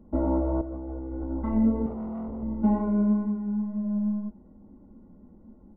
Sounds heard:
piano, keyboard (musical), musical instrument, music